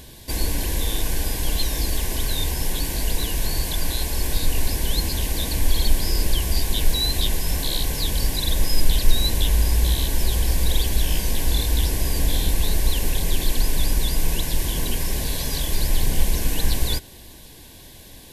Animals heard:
Eurasian Skylark